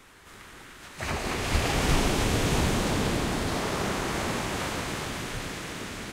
Mau U Mae Beach Waves
Stereo ambient field recording of the sandy shore break at Mau `u `Mae Beach on the Big Island of Hawaii, made using an SASS
Beach, Field-Recording, Ocean, Sand, Sandy, SASS, Sea, Stereo, Tropical, Water, Waves